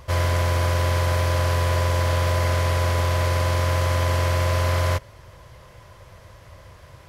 Car Engine Ignition Running and Turn Off
Motor Engine of an Opel Astra 1.6_16V. Recorded with a Zoom H2.
Also available under terms of GPLv2, v3 or later.
Photo:
Opel Astra 1.6_16V Engine
ignition, engine, motor, jet, run, speed, auto, stutter, gas, car, off, loop, fast, automobile